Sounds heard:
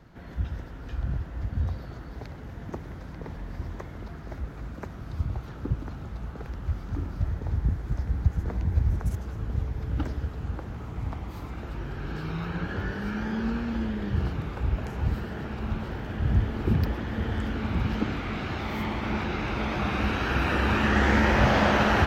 footsteps